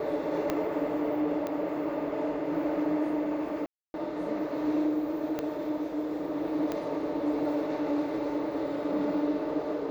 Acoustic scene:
subway